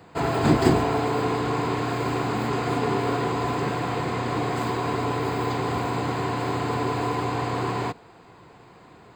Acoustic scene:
subway